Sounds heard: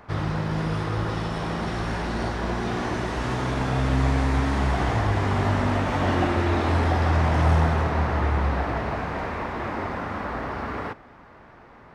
traffic noise and roadway noise, motor vehicle (road), vehicle